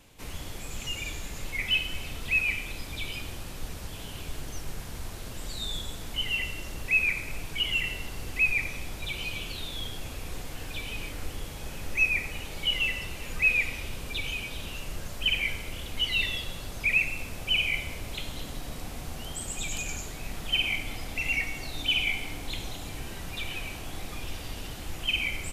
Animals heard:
American Robin, Black-capped Chickadee, Red-winged Blackbird, Swainson's Thrush